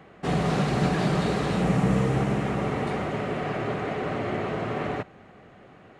30.04.2018 podlewanie drzew wrocławska
30.04.2018: noise produced by the water-cart on Wrocławska street. Recorder Marantz PMD661MKII + shure vp88.
center, city, field-recording, noise, Poland, Poznan, pump, street, tractor, water, water-cart